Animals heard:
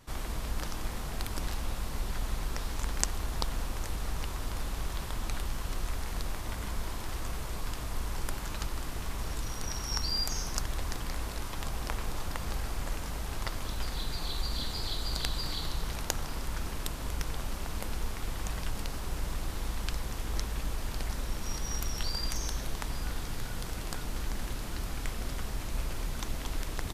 Black-throated Green Warbler, Ovenbird